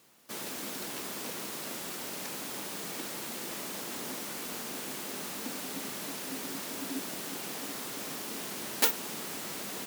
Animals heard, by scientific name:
Isophya pyrenaea